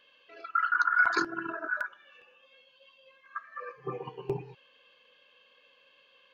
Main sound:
cough